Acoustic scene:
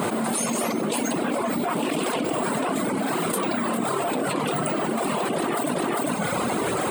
bus